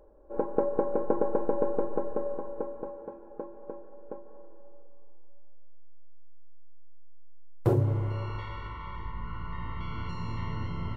20140221 nektar free daiko improv
Cross-ethnic-electro, Nektar-P6, Blue-synth, FL-Studio, Rob-Papen